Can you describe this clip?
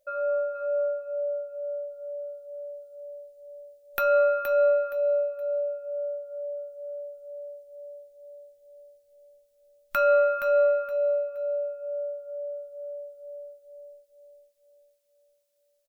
Bruit d'un verre à pied.
Noise of a glass.
ding, dong, glass, son, sound, verre